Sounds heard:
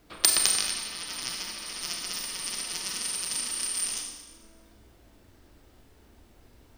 coin (dropping), domestic sounds and home sounds